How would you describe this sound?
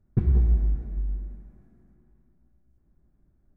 ss-flutterthunder
A low ambient bass hit - distant bomb hit
electronic, crash